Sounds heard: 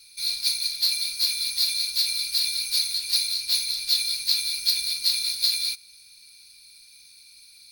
bell